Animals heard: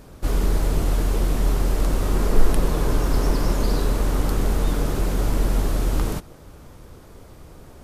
Magnolia Warbler